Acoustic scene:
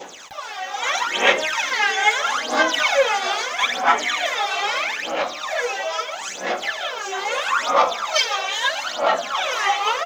restaurant